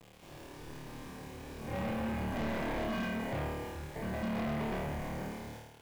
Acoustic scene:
restroom